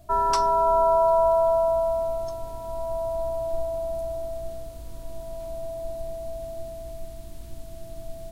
Instrument: Orchestral Chimes/Tubular Bells, Chromatic- C3-F4
Note: E, Octave 1
Volume: Piano (p)
RR Var: 1
Mic Setup: 6 SM-57's: 4 in Decca Tree (side-stereo pair-side), 2 close
bells, chimes, decca-tree, music, orchestra